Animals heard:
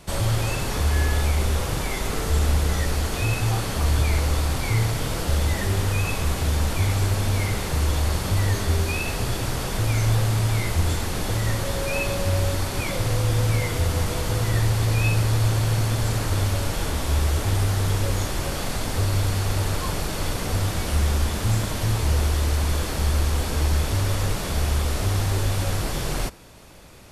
Yellow-backed Oriole